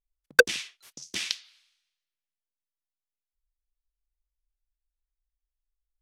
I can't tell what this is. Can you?
weird 7 loop180
A weird glitchy, bleepy loop, made on FL studio.